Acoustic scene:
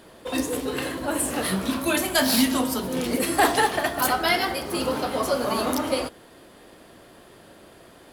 cafe